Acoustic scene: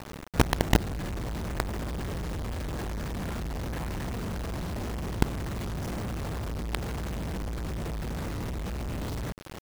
subway